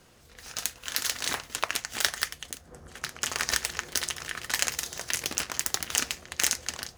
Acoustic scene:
kitchen